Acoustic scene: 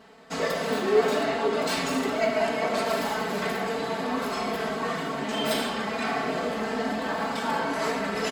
restaurant